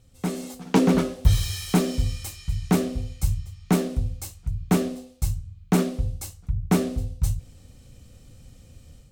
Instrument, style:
drum kit, rock